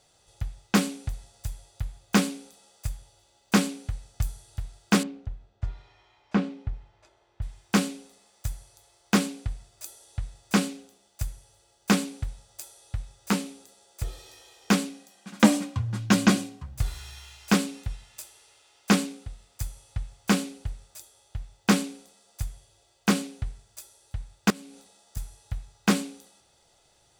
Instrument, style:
drum kit, rock